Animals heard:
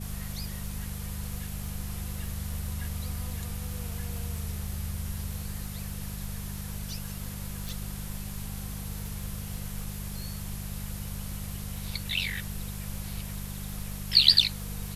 Erckel's Francolin, Eurasian Skylark, Hawaii Amakihi, House Finch